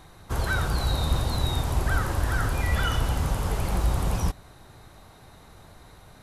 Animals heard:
American Crow, Eastern Kingbird, Red-winged Blackbird, Wood Thrush